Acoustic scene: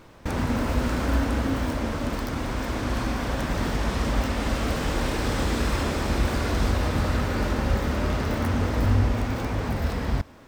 street